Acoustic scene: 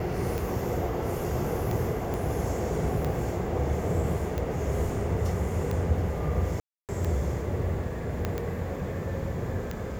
subway